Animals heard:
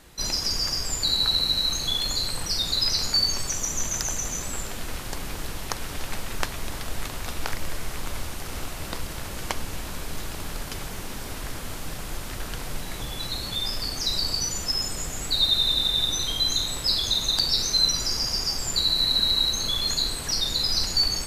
Winter Wren